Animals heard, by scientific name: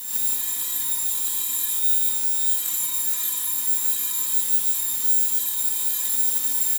Acrometopa macropoda